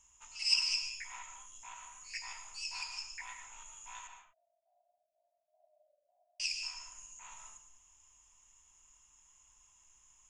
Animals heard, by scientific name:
Dendropsophus minutus, Physalaemus albonotatus, Pithecopus azureus, Scinax fuscovarius